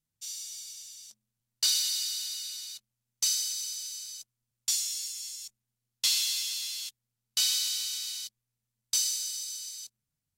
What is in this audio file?
1983 Atlantex MPC analog Drum Machine cymbal sounds choked